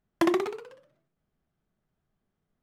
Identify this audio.
Pringle 3 - Ascending
hitting a Pringles Can + FX
delay, percussion, resonant, metallic